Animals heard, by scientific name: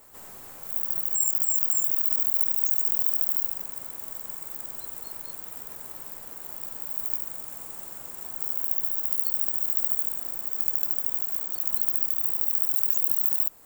Conocephalus fuscus